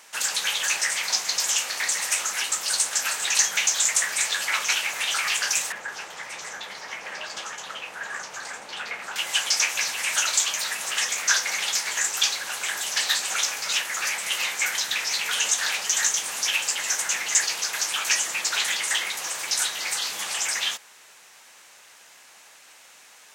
Rain Gutter 01
This are noises of a rain gutter during a rainfall. As this was recorded on my balkony there are strong reflections of the adjacent brick walls.
ambient, field-recording, gutter, rain, rain-gutter, ripple, weather